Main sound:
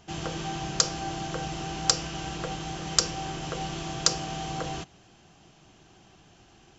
valve